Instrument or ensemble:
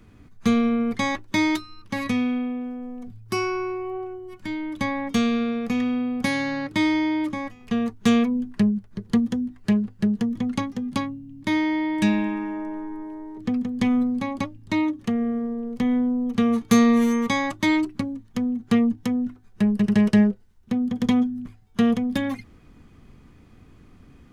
acoustic guitar